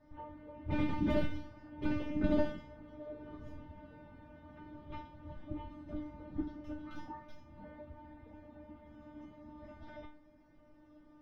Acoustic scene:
bus